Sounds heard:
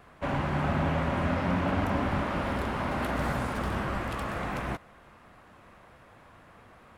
motor vehicle (road), vehicle